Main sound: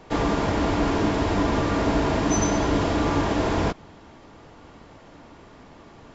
fan